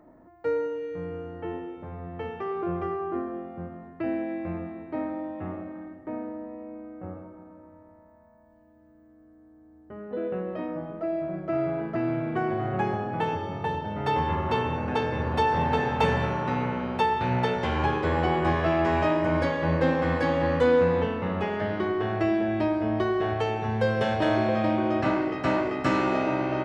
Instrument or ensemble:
solo piano